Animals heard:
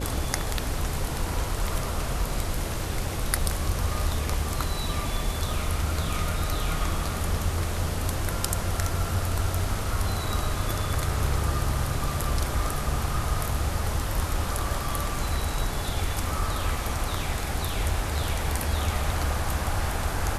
Black-capped Chickadee, Canada Goose, Northern Cardinal